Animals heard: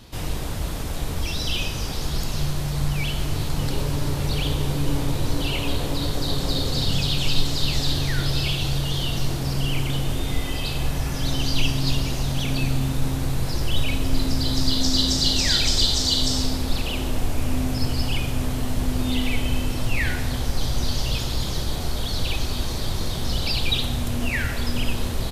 Chestnut-sided Warbler, Ovenbird, Red-eyed Vireo, Veery, Wood Thrush